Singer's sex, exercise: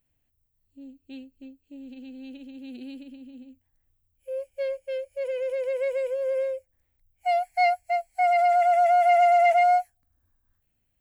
female, long tones